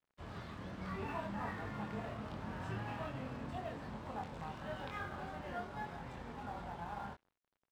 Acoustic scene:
residential area